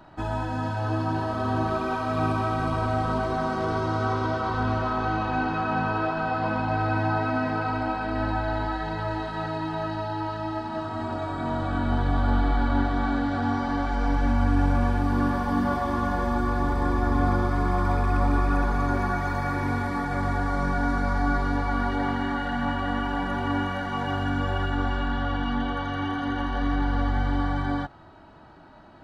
relaxation music #36
Relaxation Music for multiple purposes created by using a synthesizer and recorded with Magix studio.
Like it?